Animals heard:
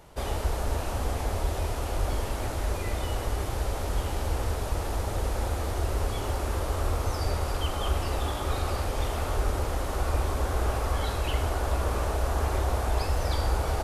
Gray Catbird, Red-winged Blackbird, Wood Thrush, Yellow-bellied Sapsucker